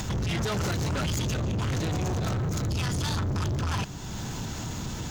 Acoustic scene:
car